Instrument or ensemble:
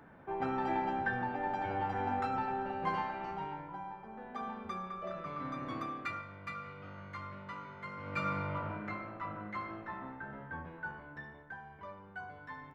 solo piano